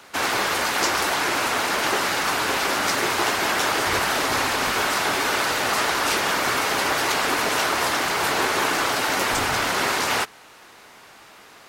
Ambience, Rain, Heavy, C
Raw audio of a heavy rain storm (with one instance of distant thunder at 1:34). This was recorded in Callahan, Florida.
An example of how you might credit is by putting this in the description/credits:
Raining, Downpour, Ambiance, Rain, Storm, Droplets, Heavy, Water, Torrential, Shower, Ambience